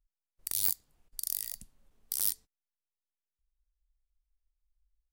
short audio file of a ratchet clicking as you turn the head
tool, ratchet, wrench, owi, clank